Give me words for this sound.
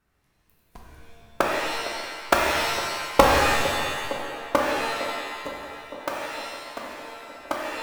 pop! sound (mouth-made)
Just that sound you need when you make things suddenly appear on a video. Recorded with a RODE NT-USB